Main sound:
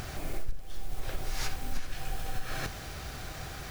mosquito